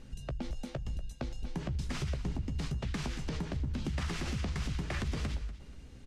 hip hop 8
sample sound loops
beat, dance, disko, Dj, hip, hop, lied, loop, rap, RB, sample, song, sound